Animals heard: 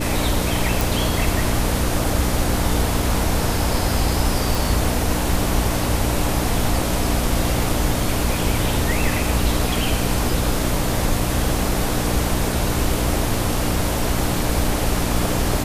American Robin, Orange-crowned Warbler